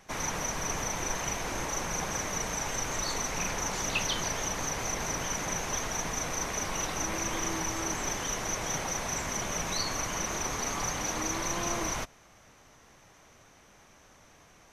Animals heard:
Singing Cisticola